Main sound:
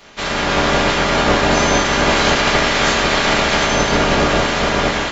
fan